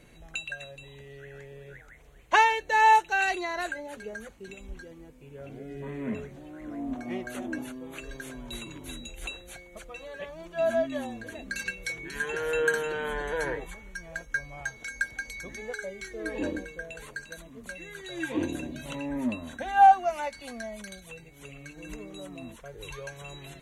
Cattle-song-southsudan
Recorded on Sony MD. South Sudan. Kidepo area. Among cattle herders. Song celebrates the cow (could be in Didinga, local tribe - I didn't ask!
field-recording, ambient, Cattle, ambiance, Sudan, song, South